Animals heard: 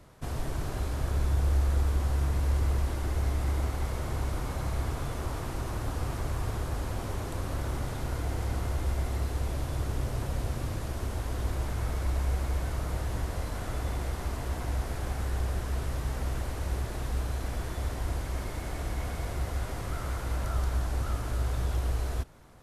American Crow